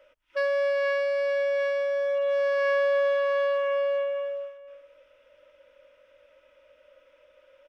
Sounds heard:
wind instrument and woodwind instrument, musical instrument, music